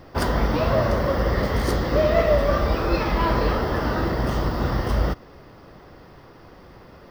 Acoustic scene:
residential area